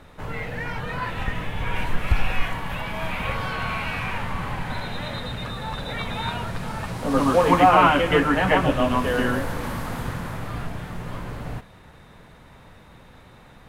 161125-001americanfootball-st
American football in Lexington, Kentucky.
crowd, football, high, school